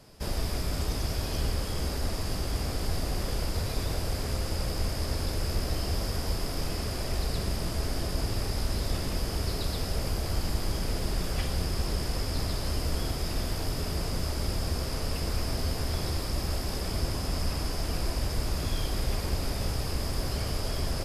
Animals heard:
American Goldfinch, Blue Jay, Common Grackle